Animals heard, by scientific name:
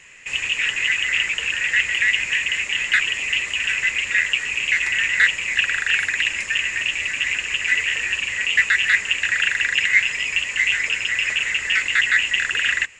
Boana bischoffi, Sphaenorhynchus surdus